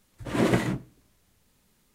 drawer. open
cabinet drawer opening